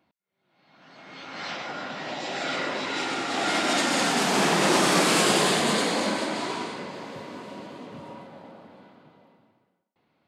Plane Landing 06
Recorded at Birmingham Airport on a very windy day.